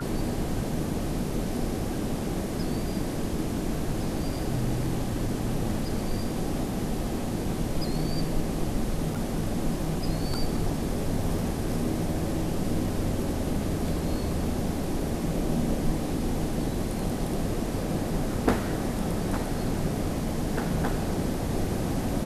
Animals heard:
Killdeer